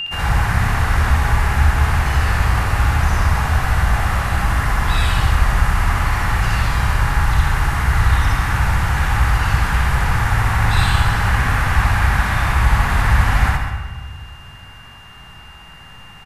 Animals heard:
Yellow-bellied Sapsucker